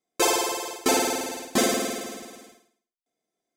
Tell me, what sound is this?
Jingle Lose 01
An 8-bit losing jingle sound to be used in old school games. Useful for when running out of time, dying and failing to complete objectives.
8bit, Jingle, SFX, Old-School, Lose, Game, Video-Game, 8-bit, Death, Nostalgic